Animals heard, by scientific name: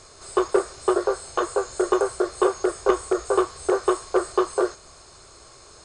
Boana faber